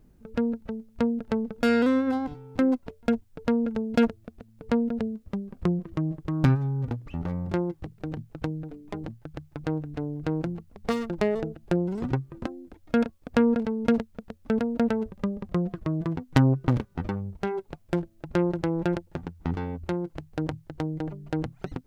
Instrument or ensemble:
acoustic guitar